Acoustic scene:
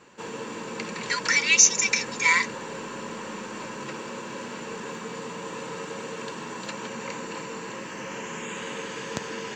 car